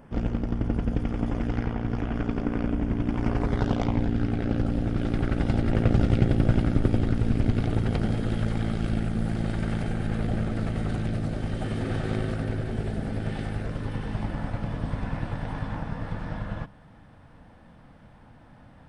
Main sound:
helicopter